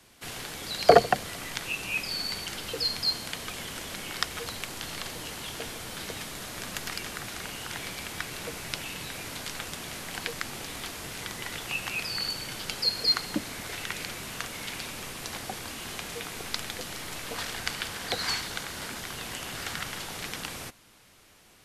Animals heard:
Apapane, Hawaii Akepa